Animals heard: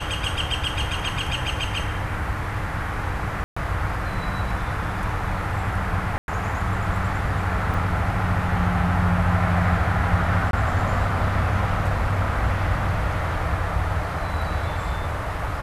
American Goldfinch, Black-capped Chickadee, Northern Flicker